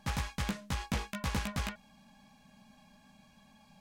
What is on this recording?
Tech Trash2 140
Some cool glitchy noise stuff I been toying with